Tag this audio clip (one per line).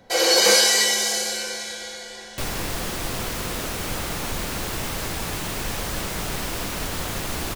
1-shot
crash
crash-cymbal
crescendo
DD2012
drums
mid-side
percussion
stereo